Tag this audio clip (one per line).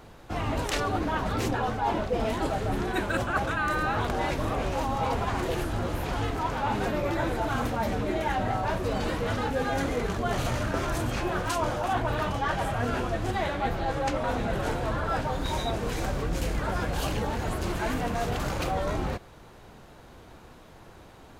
Field-recording
talking
market
walking